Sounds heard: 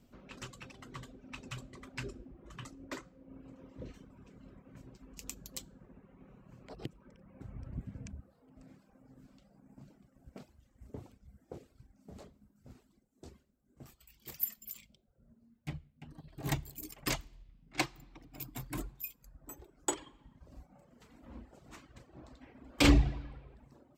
door open close, footsteps, keyboard typing, keychain